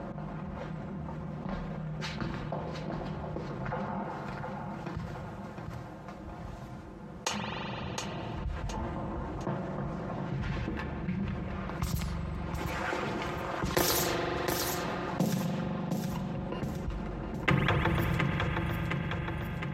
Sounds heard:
footsteps, light switch, wardrobe drawer open close